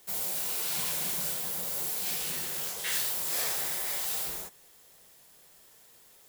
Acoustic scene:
restroom